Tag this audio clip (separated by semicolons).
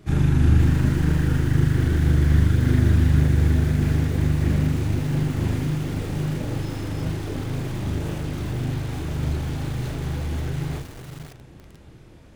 ambient-sound; road-work; truck-passing